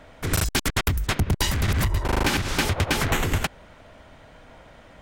"glitch loop processed with plugins"